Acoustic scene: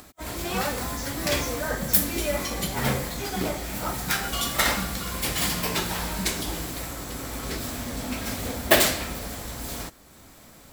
cafe